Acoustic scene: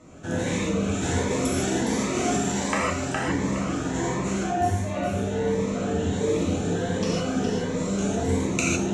restaurant